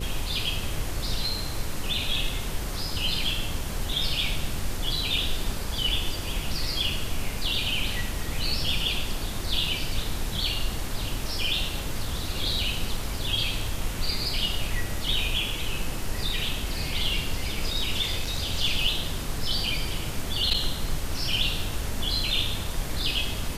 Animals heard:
Ovenbird, Red-eyed Vireo